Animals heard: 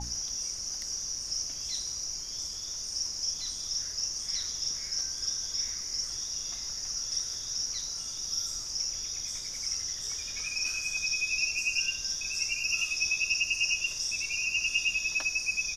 Collared Trogon, Gray Antbird, Little Tinamou, Straight-billed Woodcreeper, Thrush-like Wren